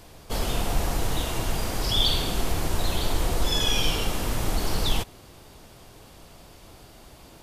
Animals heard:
Blue Jay, Red-eyed Vireo